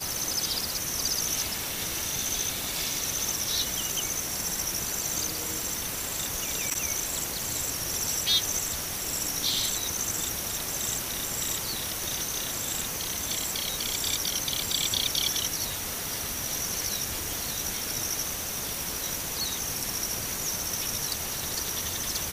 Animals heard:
African Jacana, Egyptian Goose